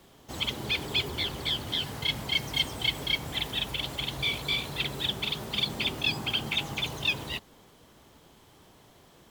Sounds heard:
bird, wild animals, animal